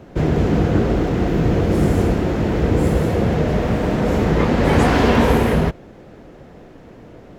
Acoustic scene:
subway